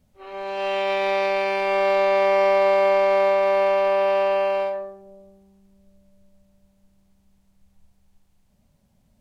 violin arco non vib G2
violin arco non vibrato